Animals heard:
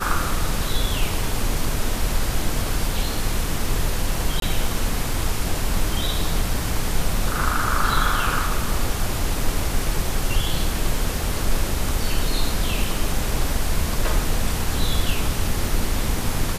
Blue-headed Vireo, Hairy Woodpecker